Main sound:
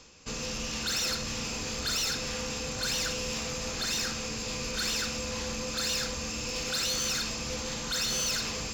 slide rail